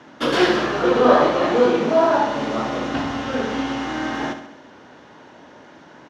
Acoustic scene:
crowded indoor